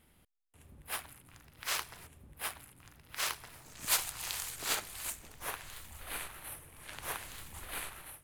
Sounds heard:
walk and footsteps